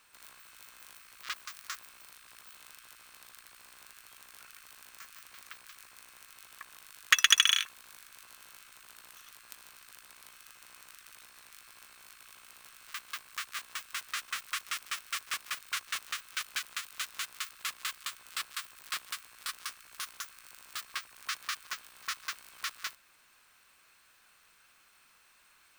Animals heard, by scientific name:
Poecilimon mytilenensis